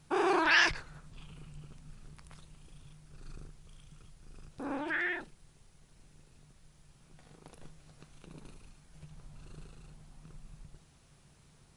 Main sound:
cat meow